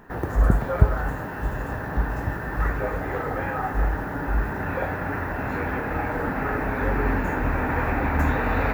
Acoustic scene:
street